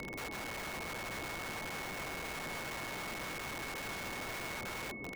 Marina in Kolding (Denmark) in wind
boats, denmark, flag, harbour, marina, poles, wind